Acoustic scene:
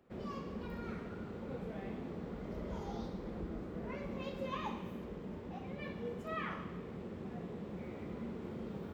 subway station